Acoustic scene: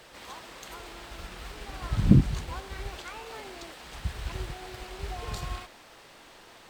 park